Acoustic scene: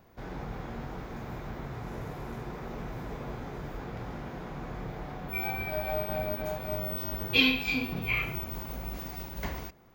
elevator